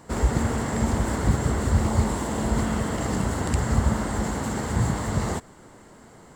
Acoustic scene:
street